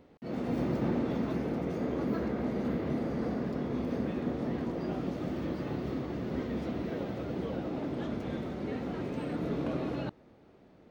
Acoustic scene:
subway